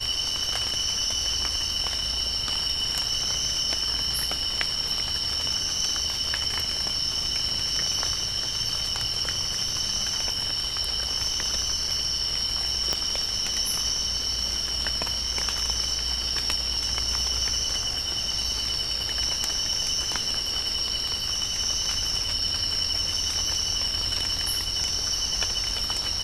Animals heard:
White-eared Ground-Sparrow